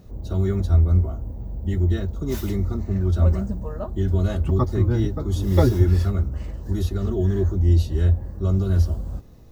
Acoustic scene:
car